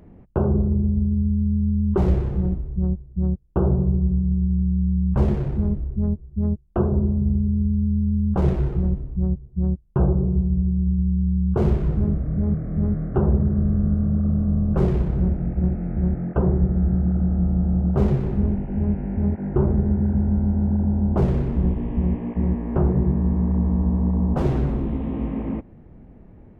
Atmospheric industrial loop #2
You can use this loop for any of your needs. Enjoy. Created in JummBox/BeepBox.